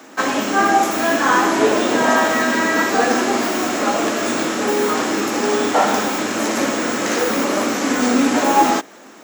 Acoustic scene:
cafe